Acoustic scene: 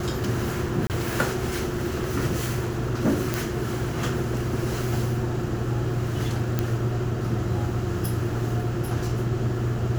bus